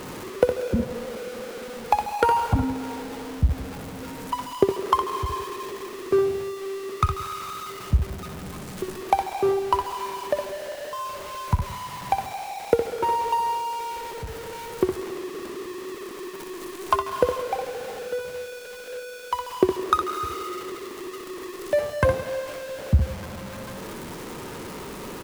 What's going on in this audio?
make me a song 1 50 bpm
long fractal melodic percussive phrase
1, make, song